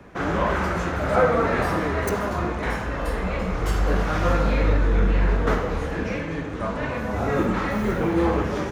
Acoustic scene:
crowded indoor